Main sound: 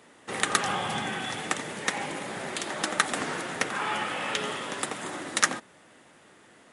rain